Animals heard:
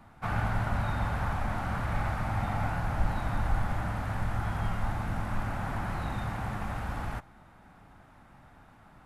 Blue Jay, Red-winged Blackbird